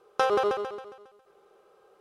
one-shot samples recorded from broken Medeli M30 synth
oneshot, drums, broken